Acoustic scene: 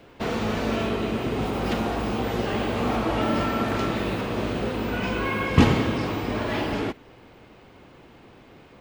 cafe